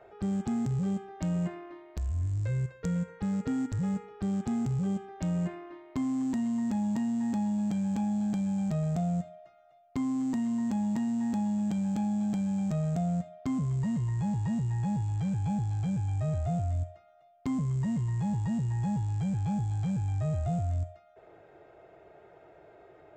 The Pact Full Version
dramatic and minimalist theme with psychadelic salsa piano and some kind of sub dub bass
You can use the full version, just a piece of it or mix it up with 8 bar loopable chunks.
video, bass, retro, salsa, sub, music, loop, pact, dub, game, piano, drama, synth, circus, electro, promise, danger, psychadelic, theme, phantom, loopable, dramatic